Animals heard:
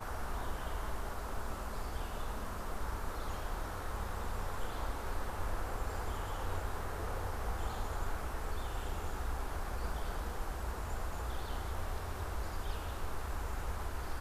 Black-capped Chickadee, Red-eyed Vireo